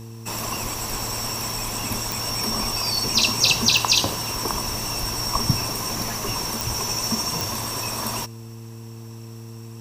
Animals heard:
Cinnamon Bracken-Warbler